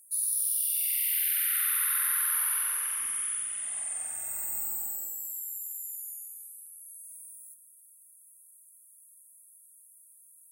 Fun with Bitmaps & Waves! Sweet little program that converts bitmap photos into sound! Added some reverb and stereo affects in Ableton.
ambiance, ambience, ambient, atmosphere, background, bitmaps-and-waves, electronic, image-to-sound, sci-fi, soundscape, trees